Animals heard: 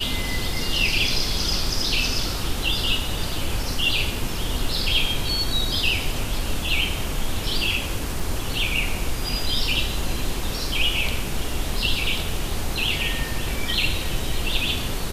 Hermit Thrush, Ovenbird, Red-eyed Vireo